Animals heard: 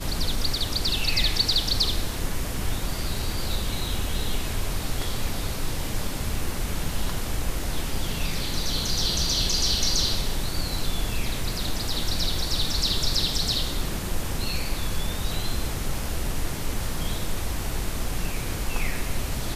Eastern Wood pewee, Ovenbird, Veery